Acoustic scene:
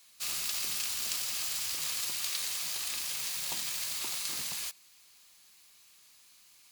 kitchen